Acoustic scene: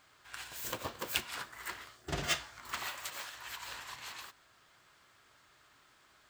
kitchen